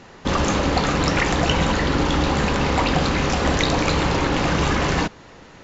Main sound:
pump